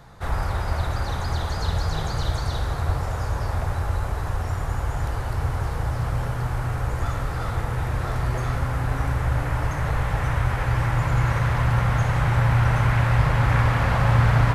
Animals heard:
American Crow, Ovenbird, unidentified bird